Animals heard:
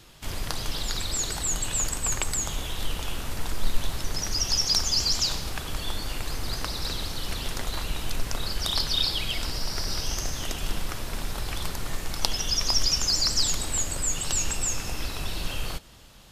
American Robin, Black-and-white Warbler, Black-throated Blue Warbler, Chestnut-sided Warbler, Mourning Warbler, Pine Warbler, Red-eyed Vireo, Wood Thrush, Yellow-rumped Warbler